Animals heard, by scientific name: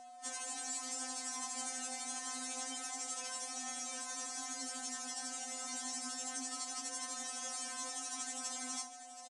Omocestus viridulus